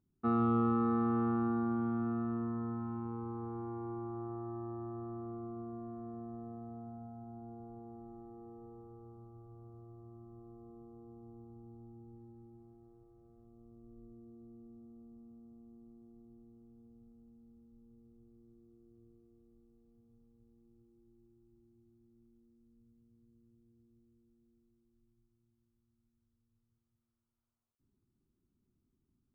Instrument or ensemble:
grand piano